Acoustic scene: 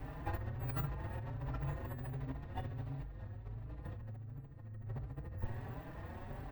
bus